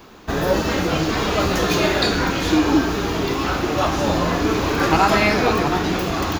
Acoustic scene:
crowded indoor